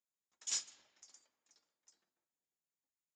Door Shut Near
A door sound effect recorded for Intermediate Sound 2017.
Recording Credit (Last Name): Winner